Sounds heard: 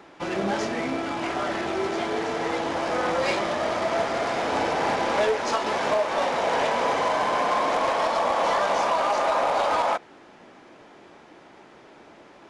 subway and metro and underground, rail transport, vehicle